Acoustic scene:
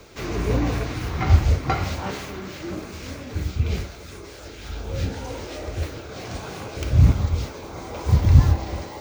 residential area